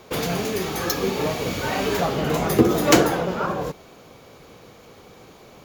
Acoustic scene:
cafe